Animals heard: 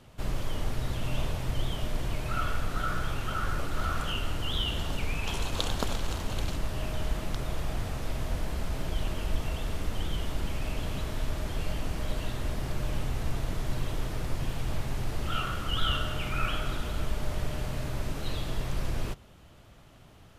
American Crow, Red-eyed Vireo, Scarlet Tanager